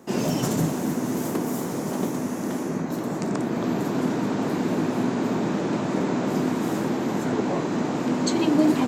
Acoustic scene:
subway